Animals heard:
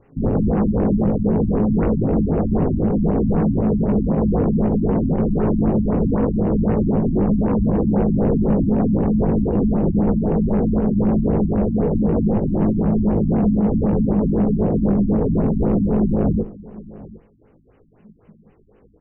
Hermit Thrush